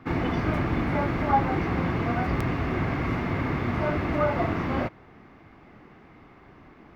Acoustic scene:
subway